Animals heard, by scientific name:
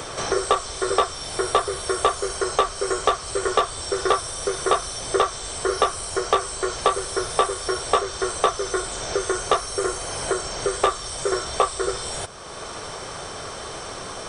Boana faber